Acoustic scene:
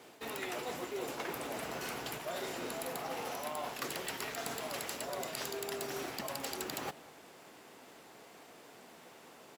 crowded indoor